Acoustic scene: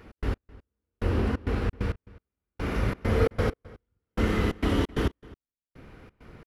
street